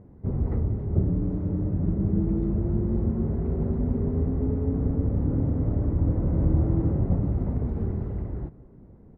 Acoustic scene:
bus